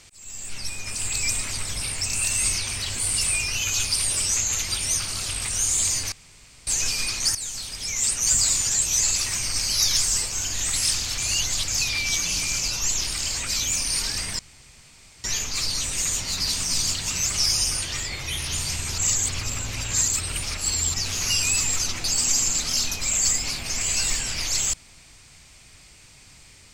Birds in Tree
A whole flock of birds going nuts in the tree next to my house.
bird, birds, birdsong, field-recording, nature